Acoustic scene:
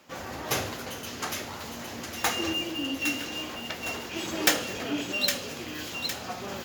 subway station